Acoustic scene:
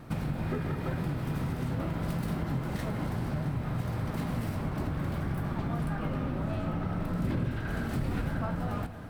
bus